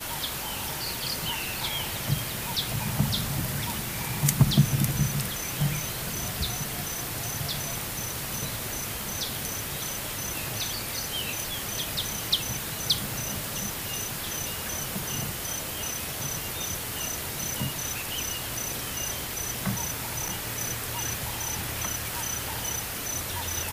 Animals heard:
Scarlet-chested Sunbird